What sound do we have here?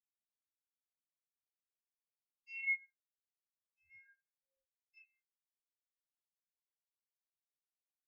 baby deer4
Sound of a fawn crying, made by changing the pitch and tempt of a lamb crying
forest-animal, fawn